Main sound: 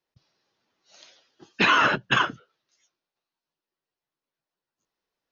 cough